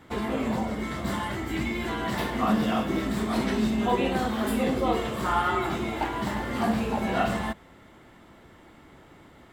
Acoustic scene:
cafe